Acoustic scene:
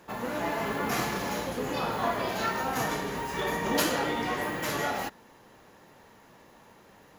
cafe